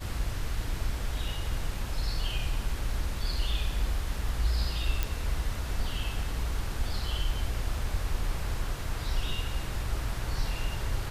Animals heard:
Red-eyed Vireo